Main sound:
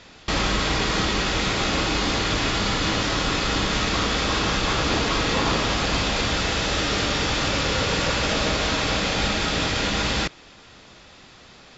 pump